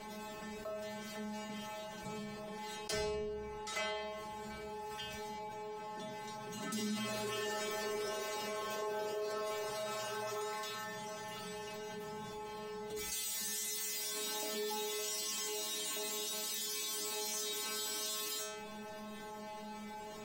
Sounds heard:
door open close, footsteps, running water, toilet flushing